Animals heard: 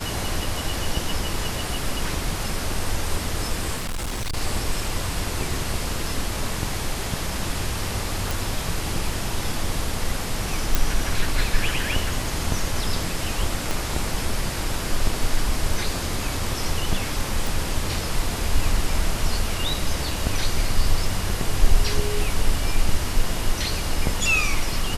Black-headed Saltator, Brown Jay, Cabanis's Wren, Clay-colored Thrush, White-tipped Dove